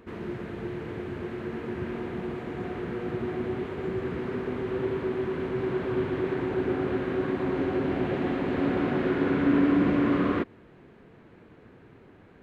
picnic at the back HCP 090613
09.06.2013: about 12.00. Poznan in Poland. Meadow between HCP factory on 28 czerwca street and railway track, behind Hetmanska street in a Debiec district direction. Gentle, lazy ambience of meadow. Some distant sounds of passing by motobies, trains are audible.
Marantz PMD661 MKII + shure VP88 (paramteric equalizer to reduce noise, fade in/out)